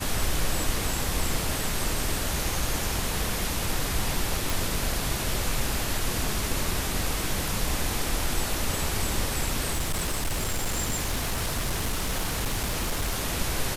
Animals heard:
Golden-crowned Kinglet